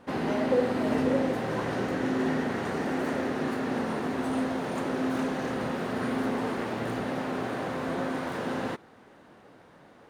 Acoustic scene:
subway station